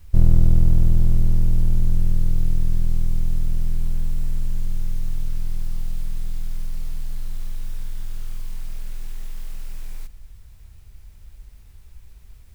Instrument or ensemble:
fm piano